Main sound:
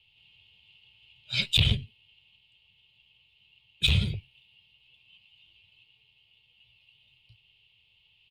sneeze